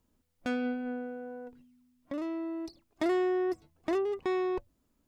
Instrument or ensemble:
acoustic guitar